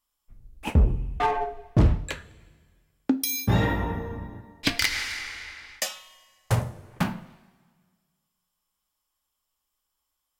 Transient sounds formatted for use in Make Noise Morphagene. Recorded with Zoom H4N in a kichen, then processed in Ableton Live. There are a few drum transients from a recording session as well.